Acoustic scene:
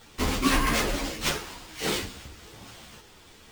elevator